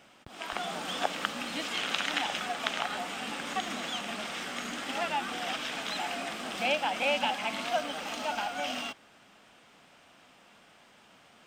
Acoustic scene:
park